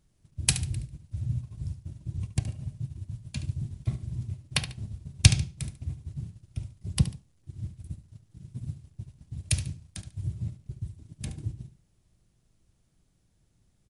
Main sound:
fire